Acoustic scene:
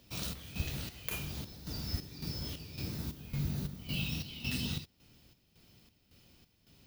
park